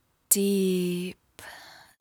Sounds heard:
female speech and woman speaking, speech, human voice